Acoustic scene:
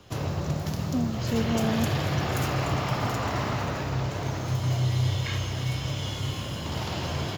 residential area